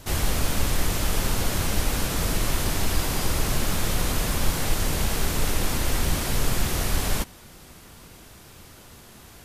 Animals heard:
Black-throated Green Warbler